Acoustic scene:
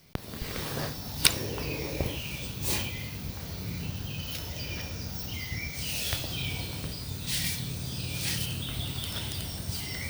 park